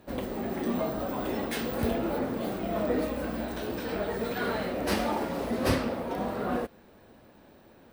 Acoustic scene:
crowded indoor